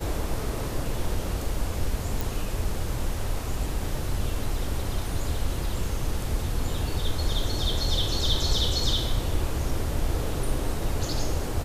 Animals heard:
Black-capped Chickadee, Ovenbird